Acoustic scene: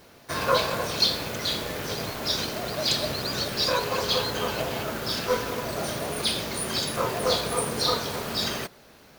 park